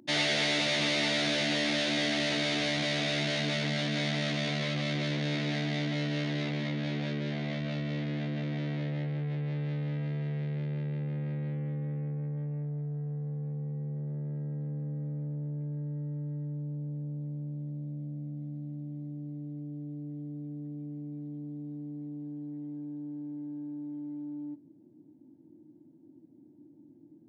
Dist Chr D5th up
Standard D 5th chord. A (5th) string 5th fret, D (4th) string 7th fret, G (3rd) string, 7th fret. Up strum.